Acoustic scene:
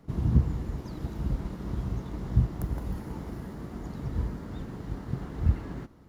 residential area